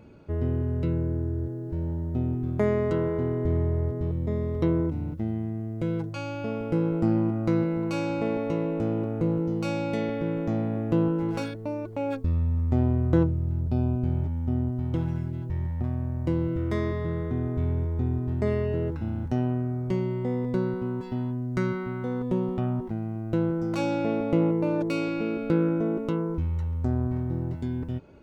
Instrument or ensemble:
acoustic guitar